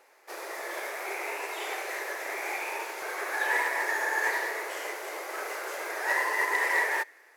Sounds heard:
water